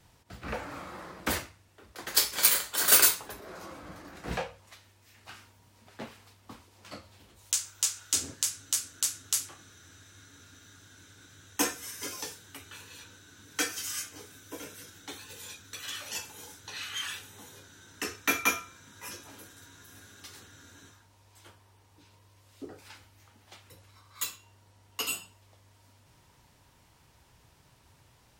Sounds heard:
cutlery dishes, footsteps, wardrobe drawer open close